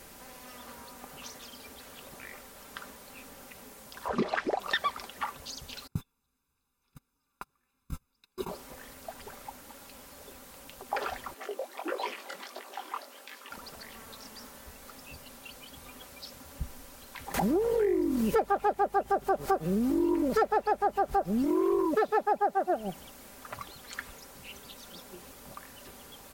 AMB orillas del lago
Birds and wildlife next to a body of water in the chilean highlands near the bolivian border.
Rec: Tascam 70D
Mic: Sennheisser MKH-416
Post: some NR with RX3 Denoiser
Fauna aviar junto a un gran cuerpo de agua en el altiplano.
Grabado en una Tascam 70D con un Sennheiser MKH-416.
Un poco de reducción de ruido con RX3 Denoiser.
birds, altiplano